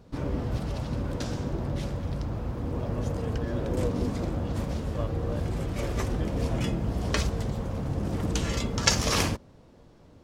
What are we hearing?
Building site
building, construction, machinery, shovel, works